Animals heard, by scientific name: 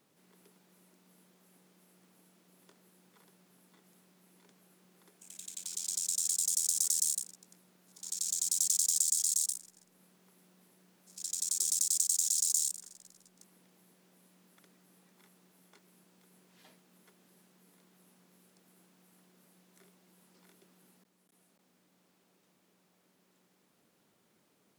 Chorthippus eisentrauti